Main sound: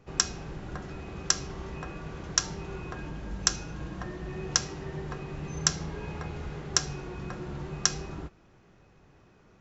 valve